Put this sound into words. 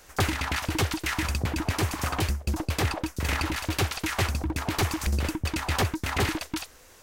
A four bar four on the floor electronic drumloop at 120 BPM created with the Aerobic ensemble within Reaktor 5 from Native Instruments. Very experimental and disturbed electro. Normalised and mastered using several plugins within Cubase SX.